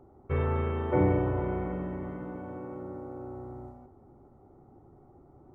A very sad phrase in the style of Schubert, Liszt or contemporaries.